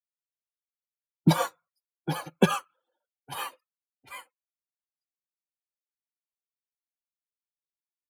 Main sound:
cough